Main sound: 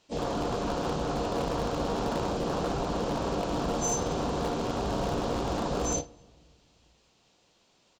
fan